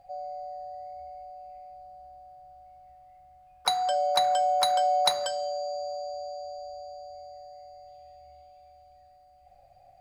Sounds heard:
doorbell, door, domestic sounds and home sounds, alarm